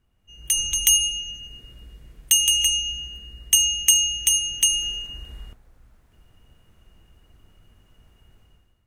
sound of a little bell made of brass. Soundman OKM into Sony MD